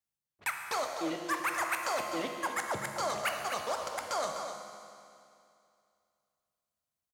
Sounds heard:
scratching (performance technique), musical instrument, music